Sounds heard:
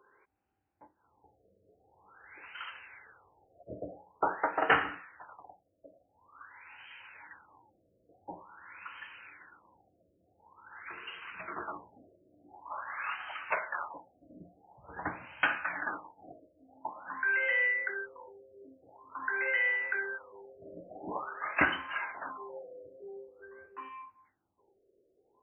cutlery dishes, phone ringing, running water